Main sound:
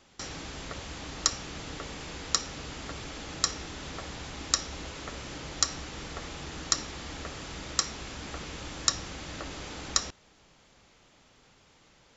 valve